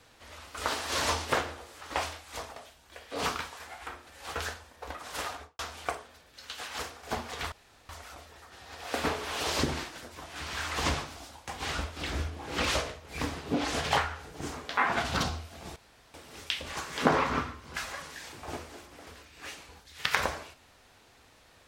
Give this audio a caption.
Sounds of putting on a wetsuit with extra squeaks and rubs to get different sounds out of it.